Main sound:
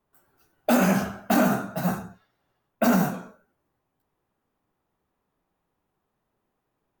throat clearing